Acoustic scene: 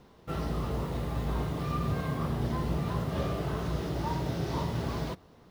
elevator